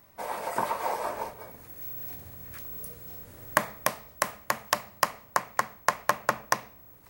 Sonic Postcard AMSP Aisha Edu
AusiasMarch, Barcelona, CityRings, SonicPostcard, Spain